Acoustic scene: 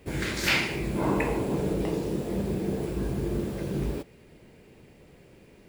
elevator